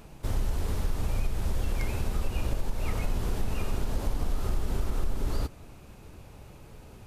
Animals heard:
American Robin, Eastern Wood pewee